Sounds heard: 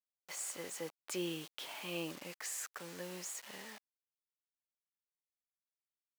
human voice